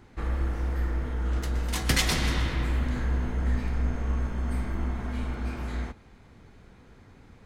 This sound is a mix of others sounds and the male voice is me. made this as a possible soundtrack to a vid I'm thinking of.
11linda (username on here and other websites)
Ashley Eddy (Real name).
336660__chrillz3r__door-metal-opening-and-closing
342566__inspectorj__sewer-soundscape-a
130855__djmastah__cold-cave-a
207861__11linda__lost-confused-hello
216792__klankbeeld__dressmaker-140201-0037
336598__inspectorj__footsteps-concrete-a
364797__11linda__horror-locked-in-scared-female